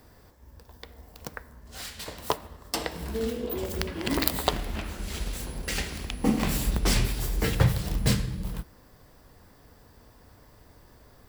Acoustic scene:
elevator